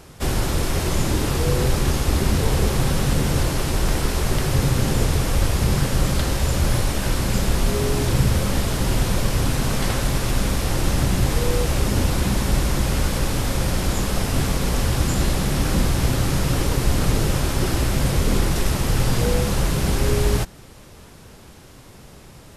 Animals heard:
White-tipped Dove